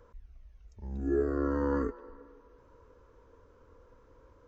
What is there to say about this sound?
It sounds like "yart" the disowned cousin of "yeet." A good sound for a fail or a "huh?" It also sounds like a cow or a frog.
mistake, what, fail, oops-noise, um, yart, confused, huh, bullfrog, uh, cow, oops, error, oopsie